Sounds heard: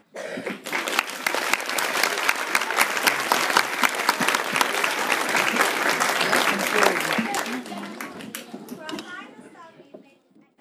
applause, human group actions